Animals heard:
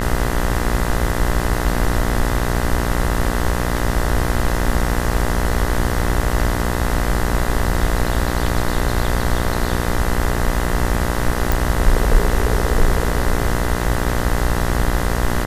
Ovenbird